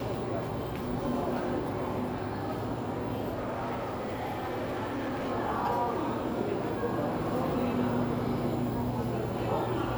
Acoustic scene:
cafe